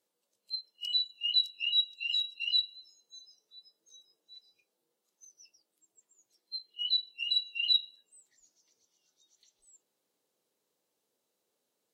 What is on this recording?
A Great Tit are singing in the winter around the bird feeding.
Mikrophones 2 OM1(line-audio)
Wind protect Röde WS8